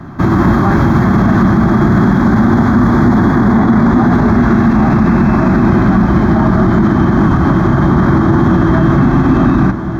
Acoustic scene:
subway